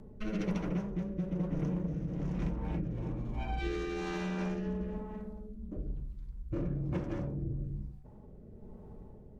Large metal gate squeaks rattles and bangs.